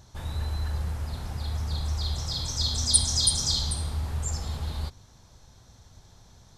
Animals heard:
Black-capped Chickadee, Eastern Wood-Pewee, Ovenbird